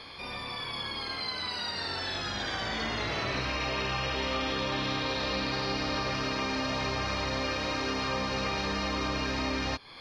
cvp85A zen jingle
A THX inspired fanfare made on a Yamaha Clavinova CVP-85A using the Cosmic 1 patch, sequenced in Cakewalk Pro Audio 8 using multiple tracks with different keys, expression and pan curves, and pitch bends.
Although not so professional-sounding, it has quite the flavor, texture and "spacy-ness". Enjoy :)
cosmos, space, fanfare